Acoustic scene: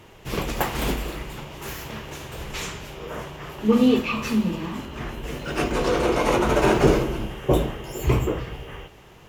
elevator